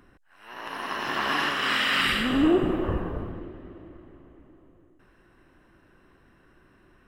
Moaning Vanishing Ghost
Some kind of ghost moaning then vanishing in the air. Human voice and breath processed with a binaural simulator plugin and a slight reverb.
whisper, moan, scary, monster, creepy, whining, moaning, binaural, vanishing